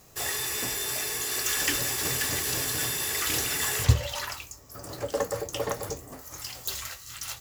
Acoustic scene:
kitchen